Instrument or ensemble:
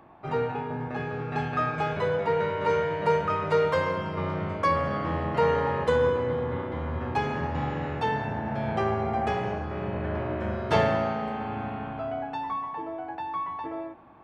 solo piano